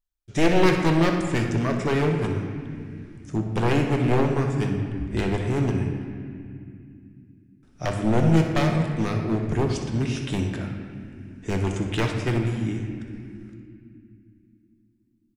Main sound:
speech